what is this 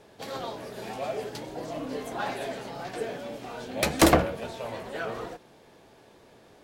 GL Hallway 1
Light high school hallway noise in between classes
students, betwen-classes, talking, hs, high-school, hallway